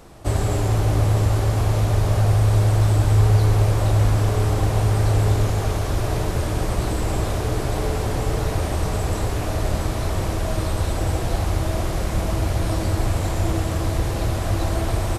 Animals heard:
Black-capped Chickadee